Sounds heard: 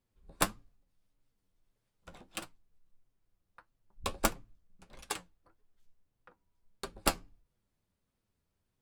slam, door, domestic sounds and home sounds